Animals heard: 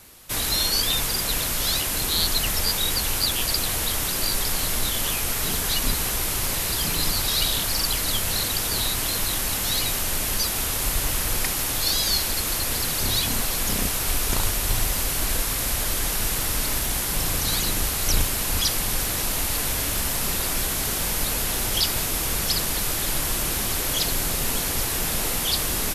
Eurasian Skylark, Hawaii Amakihi, House Finch